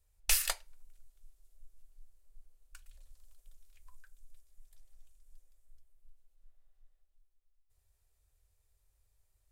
Opening a can of fizzy drink (a can of beer). Shorter than #1 in pack. Recorded on an H5